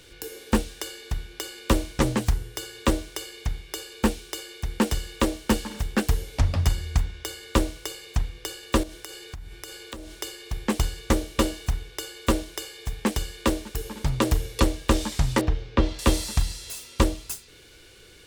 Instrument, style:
drum kit, rock